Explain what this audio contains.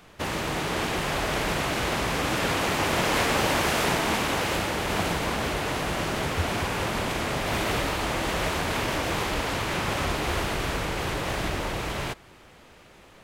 #SOUNDSCAPE
Storm in Vernazza [Italy, 2020-04-10] - recording of the Ligurian Sea taken in Vernazza one of the villages that make up the Cinque Terre.
Sztorm w miejscowości Vernazza [Włochy, 2020-04-10] - nagranie wzburzonego Morza Liguryjskiego u wybrzeża Vernazzy, jednego z pięciu malowniczych miasteczek składających się na Cinque Terre.
coast-path, Europe, waves, storm